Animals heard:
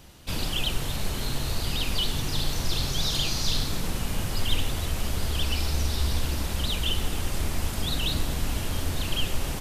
Black-throated Blue Warbler, Ovenbird, Red-eyed Vireo